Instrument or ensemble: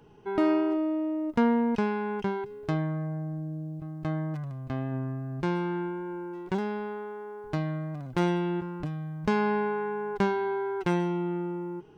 acoustic guitar